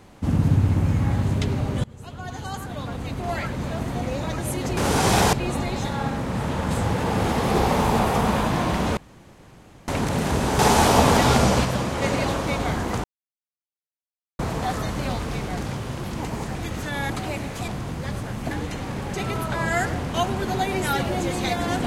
Yard Sale Ambience
Recorded at a yard sale. Location was right on the sidewalk so much of the sound is passing traffic, though there is plenty of conversation and occasional laughing all around.
Big truck with rough engine passes around 0:45.
Car engine passes with nice low end sound at 1:18.
Somebody likes his hamburger at 1:35.
Car with studs still on tires passes at 2:25.
Somebody opens a can of pop at 2:35.
Motorcycle passes at 3:42.
Somebody asks me how I am at 4:18.
people, ambient, street-noise, ambience, field-recording, ambiance, city, street, noise, traffic, soundscape, atmosphere